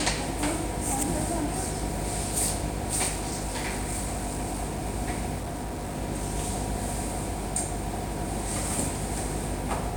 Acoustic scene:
subway station